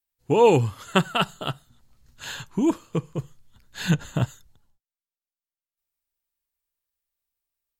AS060822 Surprise
voice of user AS060822